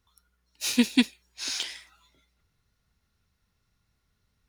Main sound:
laughter